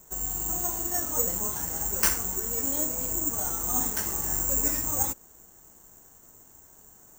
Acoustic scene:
restaurant